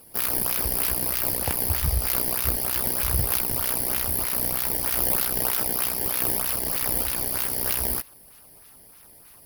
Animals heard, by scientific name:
Gampsocleis glabra